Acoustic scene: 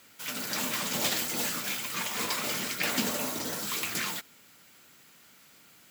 kitchen